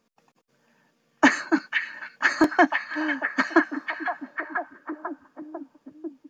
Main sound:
laughter